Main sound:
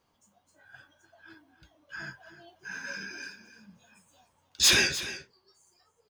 sneeze